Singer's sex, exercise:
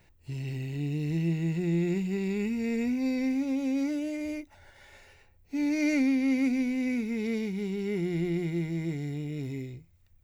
male, scales